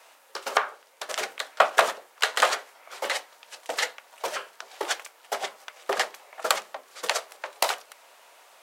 I'm walking up or down wooden stairs. A bit of wooden cracking can be heard. Recorded with Edirol R-1 & Sennheiser ME66.